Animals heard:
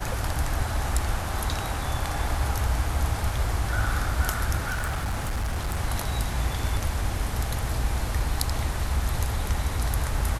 American Crow, Black-capped Chickadee